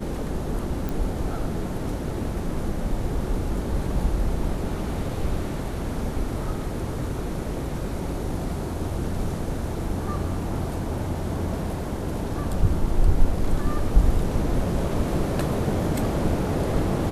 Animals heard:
Canada Goose